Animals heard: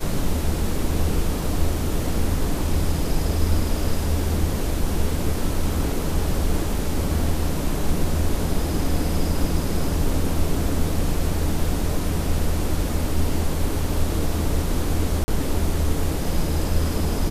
Dark-eyed Junco